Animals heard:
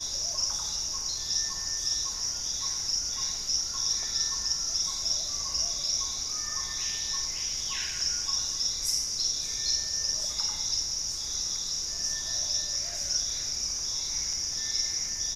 Collared Trogon, Gray Antbird, Hauxwell's Thrush, Plumbeous Pigeon, Purple-throated Fruitcrow, Russet-backed Oropendola, Screaming Piha